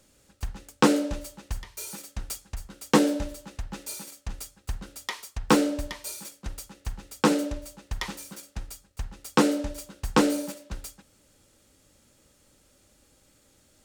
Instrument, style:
drum kit, latin